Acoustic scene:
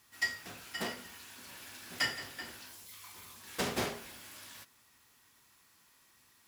kitchen